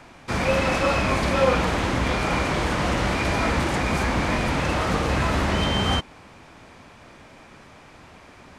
people shouting slogans (in Spanish), whistling and making all types of noises during a demonstration at Paseo del Prado (Madrid) against cuts in the research budget by the Spanish Government. Slogans in Spanish: "Investigar es trabajar" (Research is a hard work), "Si somos el futuro por qué nos dan por culo" (If we are the future why are you fucking us?), "Cristina Garmendia, que haces con la ciencia" (Cristina Garmendia, what are you doing to science?). Olympus LS10 internal mics
ambiance, city-noise, demonstration, field-recording, madrid, shouting, slogans, spanish